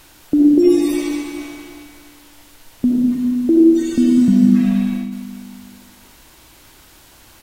little something i made in supercollider